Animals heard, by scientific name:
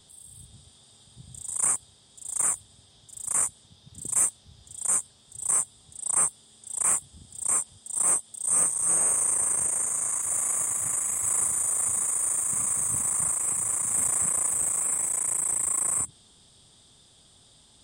Aleeta curvicosta